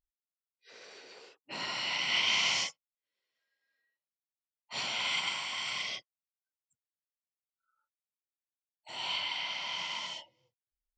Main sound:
sigh